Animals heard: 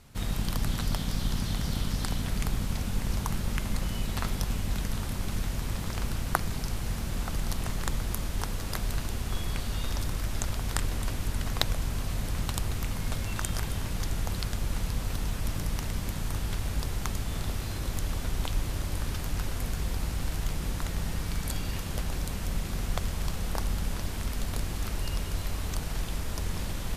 Black-throated Green Warbler, Hermit Thrush, Ovenbird